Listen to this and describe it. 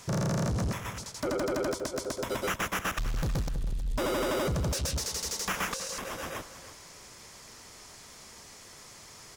Bend a drumsample of mine!
This is one of my glitch sounds! please tell me what you'll use it for :D
android, art, artificial, bit, command, computer, console, cyborg, databending, droid, drum, error, experiment, failure, game, Glitch, machine, rgb, robot, robotic, space, spaceship, system, virus